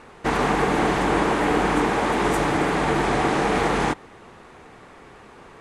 ENG: Recording sample recorder Olympus DM-3. Recorded during a trip between the four subway stations in Warsaw Arsenal, Swietokrzyska, Centrum, Politechnika. at the end of the recording you can hear noise associated with the blowing of the wind.
PL: Nagranie próbki dyktafonu DM-3 Olympus. Nagrane podczas podróży pomiędzy czterema stacjami metra w Warszawie: Arsenał, Świętokrzyska, Centrum, Politechnika. pod koniec nagrania słychać zakłócenia związane z wiejącym wiatrem